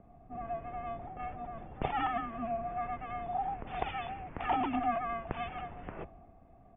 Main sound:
mosquito